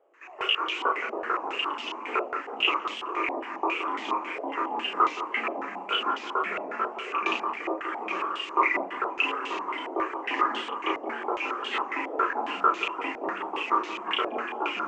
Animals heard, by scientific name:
Boana bischoffi, Boana faber, Leptodactylus latrans, Sphaenorhynchus surdus